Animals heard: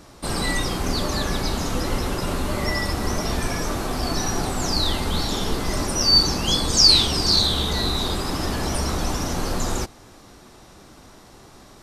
Common Tody-Flycatcher, Rufous-collared Sparrow, Yellow-faced Grassquit